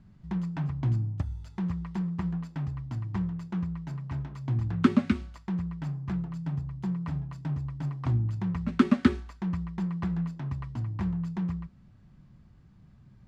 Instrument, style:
drum kit, latin